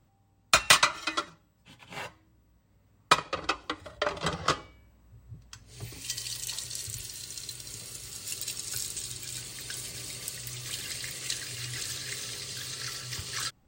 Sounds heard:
cutlery dishes, running water